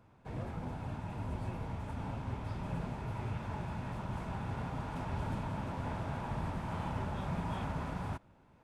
interior train underground metro subway enters station, bridge, cutting, tunnel
moving, above-ground, overground, subway, tunnel, travel, railway-bridge, rail-bridge, travelling, metro, cutting, light-rail, train, tube, station, interior, field-recording, underground